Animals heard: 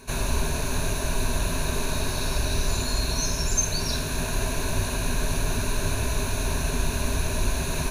Black-throated Green Warbler, Brown Creeper, Ovenbird